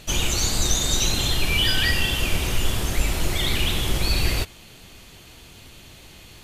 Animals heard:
Black-and-white Warbler, Blackburnian Warbler, Eastern Wood pewee, Red-eyed Vireo, Rose-breasted Grosbeak, Veery, Wood Thrush